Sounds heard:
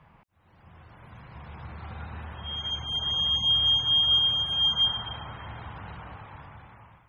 squeak, vehicle